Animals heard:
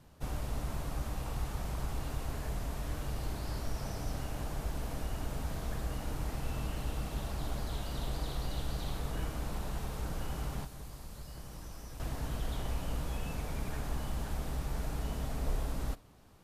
Northern Parula, Ovenbird, Purple Finch, Red-winged Blackbird